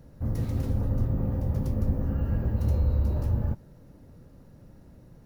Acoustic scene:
bus